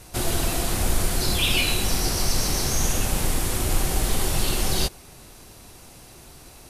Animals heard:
Black-throated Blue Warbler, Ovenbird, Red-eyed Vireo